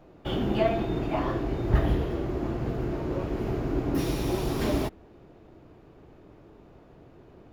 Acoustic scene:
subway